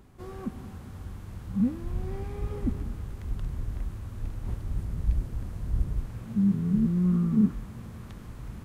Mooing Cows, Sad, Upset
Heard some cows across my street mooing at each other. They sounded sad and/or upset. Recorded on the Zoom H4N. Edited in Reaper to remove dead air/movement/excessive wind and EQ'd some of the high frequency noise out.
ambience, animal-sound, Birds, Cow, Moo, Mooing, nature, Outdoors, sad